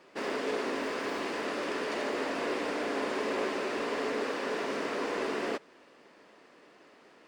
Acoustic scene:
street